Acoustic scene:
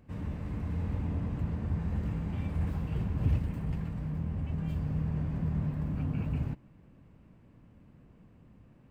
bus